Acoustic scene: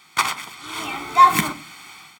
crowded indoor